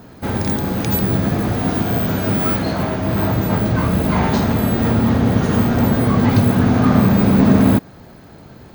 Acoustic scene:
bus